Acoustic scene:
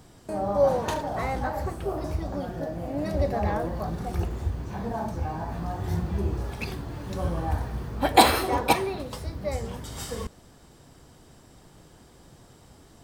restaurant